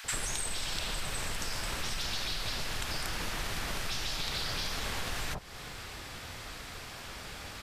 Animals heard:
Blackburnian Warbler, Unknown, Wood Thrush